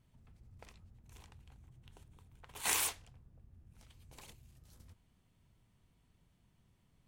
Tapping an empty Svedka bottle